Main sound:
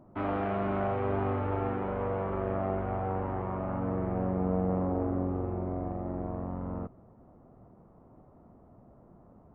airplane